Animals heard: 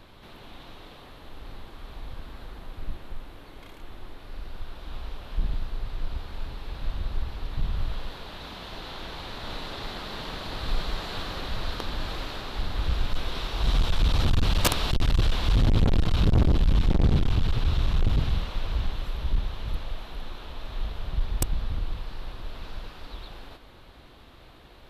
Eurasian Skylark